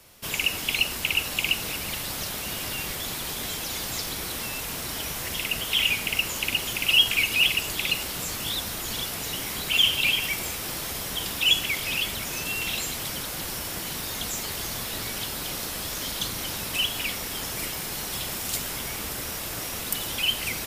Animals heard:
Blue-naped Mousebird, Common Bulbul, Yellow-breasted Apalis